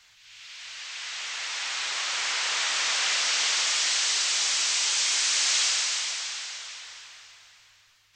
bending a rain stick over